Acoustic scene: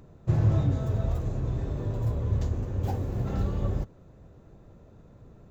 bus